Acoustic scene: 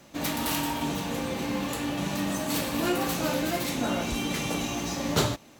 cafe